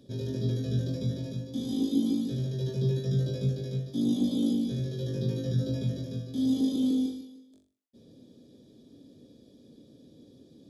crunchy space
simple noise: freak the sound and add drums
crunchy, electronic, noise, loop